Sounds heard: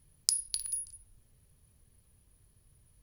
chink and clink, glass